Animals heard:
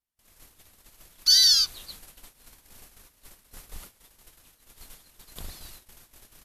Eurasian Skylark, Hawaii Amakihi